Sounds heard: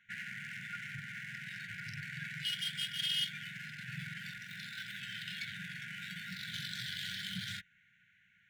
traffic noise and roadway noise, motor vehicle (road), vehicle